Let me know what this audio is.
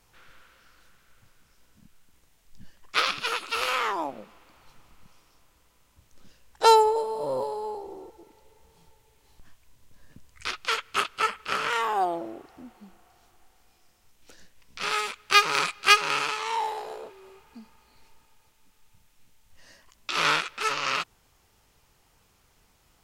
Ambience FX2
ambience, ambient, atmos, atmosphere, atmospheric, background, background-sound, soundscape, white-noise